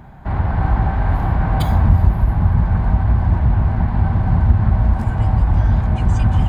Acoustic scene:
car